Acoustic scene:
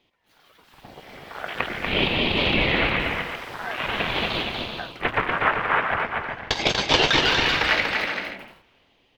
kitchen